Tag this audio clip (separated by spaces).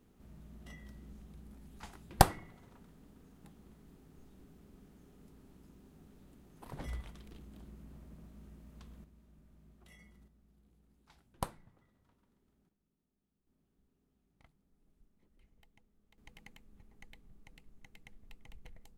close closing door open opening refrigerator